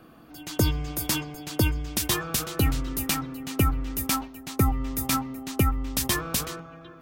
120bpm Loop
I created this sound with Fruity Loops and use it as alarm clock